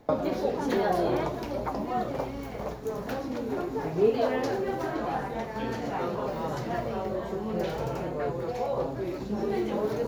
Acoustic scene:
crowded indoor